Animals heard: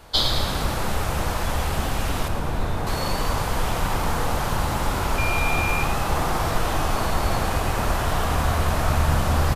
Black-throated Blue Warbler, Black-throated Green Warbler